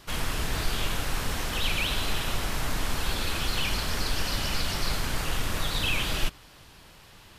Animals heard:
Ovenbird, Red-eyed Vireo